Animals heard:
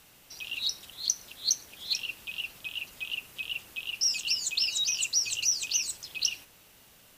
Red-fronted Prinia